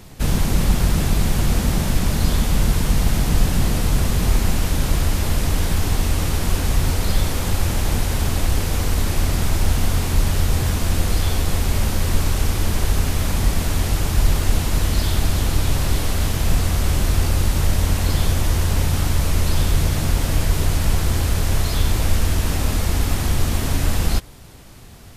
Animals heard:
Ovenbird, Yellow-bellied Flycatcher